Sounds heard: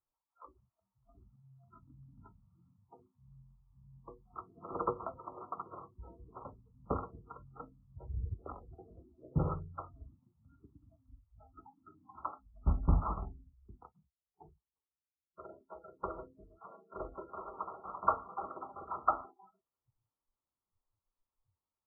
door open close, footsteps, keychain, light switch